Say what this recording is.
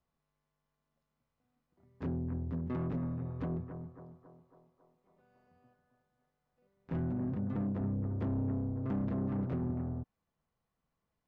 Bad Man
Grim solo with heavy overdrive and delay effect. Melancholic and atmospheric. Key E minor.
Made by Valenitn Sosnitskiy.
astmosperic, electric, experimental, guitar, instrumental, melancholic, melodical, music, psychedelic, rock